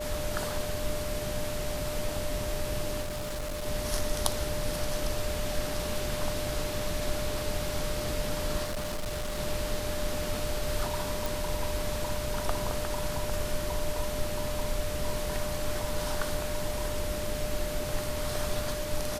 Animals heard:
Yellow-bellied Sapsucker